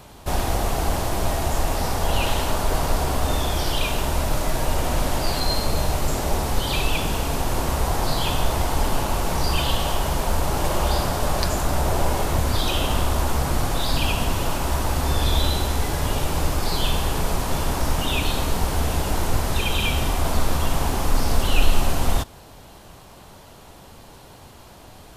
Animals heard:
Blue Jay, Broad-winged Hawk, Red-eyed Vireo